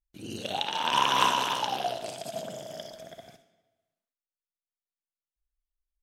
growling zombie
Drank milk to get lots of phlegm and recorded a growl in mixcraft 6 with effects.
darkness, growl, zombie, grisly, satan, demon, satanic, wierd, demonic, evil, possessed, monster, video-game, demons